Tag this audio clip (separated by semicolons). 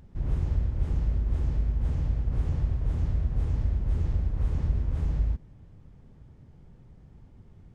Submarine; Deep